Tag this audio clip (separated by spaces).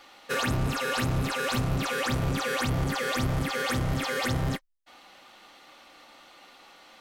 1-shot electronic synthetic Industrial wobble wah digital notes synthesizer processed LFO synth dubstep porn-core bass techno